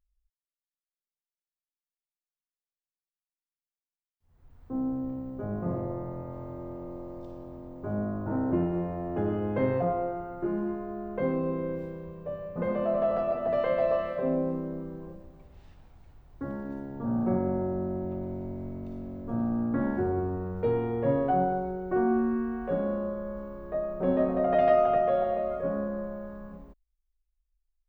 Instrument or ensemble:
solo piano